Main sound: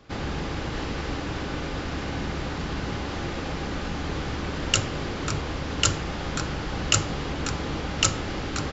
valve